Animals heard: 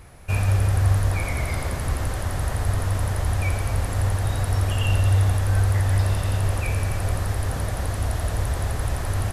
Baltimore Oriole